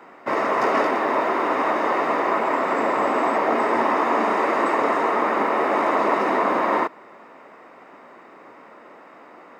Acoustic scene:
street